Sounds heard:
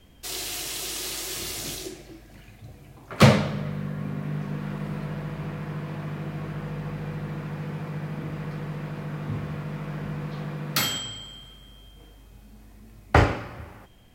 microwave, running water, wardrobe drawer open close